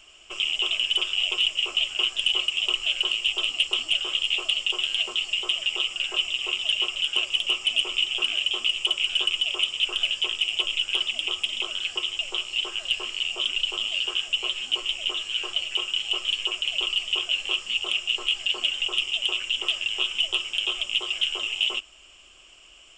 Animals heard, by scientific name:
Boana faber, Leptodactylus latrans, Physalaemus cuvieri, Sphaenorhynchus surdus